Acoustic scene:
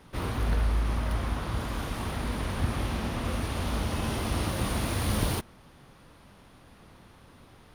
street